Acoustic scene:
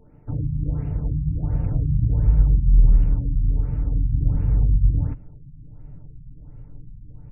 bus